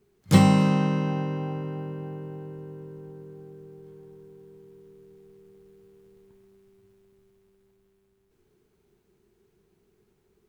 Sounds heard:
acoustic guitar, guitar, plucked string instrument, musical instrument, music